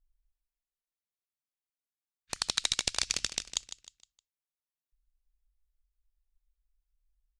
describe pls
3-1 Alien monster small
CZ, Czech, Panska